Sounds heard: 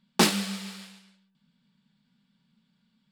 snare drum, drum, percussion, musical instrument, music